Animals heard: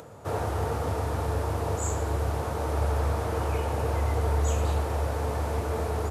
Baltimore Oriole, unidentified bird